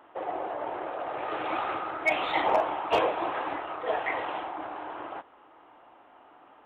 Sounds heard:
subway and metro and underground, rail transport, vehicle